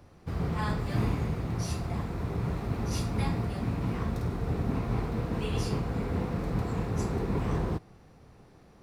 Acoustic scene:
subway